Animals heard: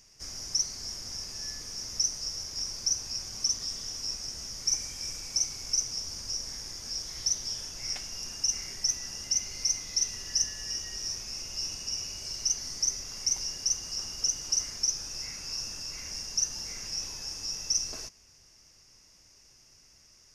Amazonian Motmot, Black-faced Antthrush, Dusky-capped Greenlet, Gray Antbird, Hauxwell's Thrush, Purple-throated Fruitcrow, Screaming Piha, White-throated Woodpecker